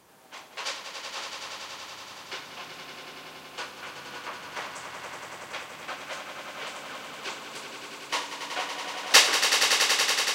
Stereo recording of people's daily life in Tai O, a small fishing village in Hong Kong. Hong Kong people love to play Majiang, especially the elderly. In this recording, they are playing Majiang outdoor which is not commonly found. That's why you can heard the birds singing. Recorded on iPod Touch 2nd generation with Alesis ProTrack.